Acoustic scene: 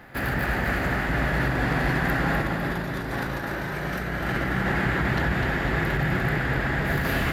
street